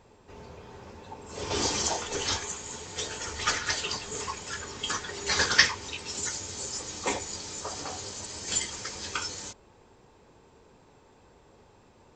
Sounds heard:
footsteps, running water